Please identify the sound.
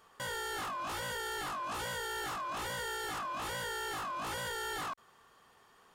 quantum radio snap126
Experimental QM synthesis resulting sound.